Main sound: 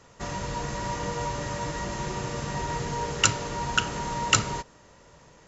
valve